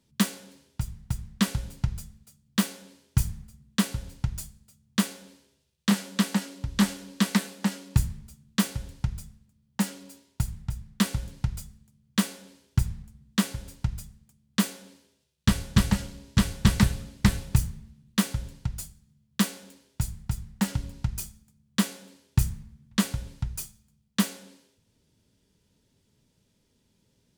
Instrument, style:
drum kit, funk